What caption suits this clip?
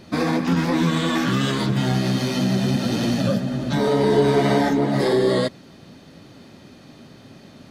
Damonic song Vocal
SFX conversion Edited: Adobe + FXs + Mastered
Creature, Ambient, Damonic, Horror, SFX, Dark, song, Monster, Chorus, Reverb, Creepy, Big, Vocal